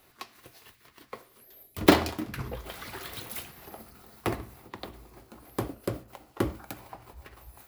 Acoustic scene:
kitchen